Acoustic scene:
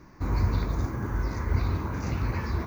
park